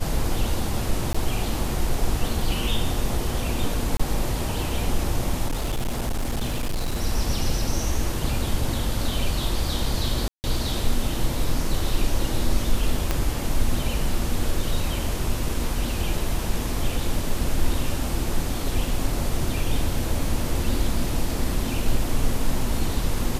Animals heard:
Black-throated Blue Warbler, Ovenbird, Red-eyed Vireo